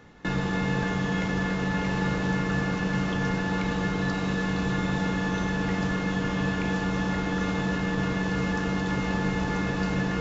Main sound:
pump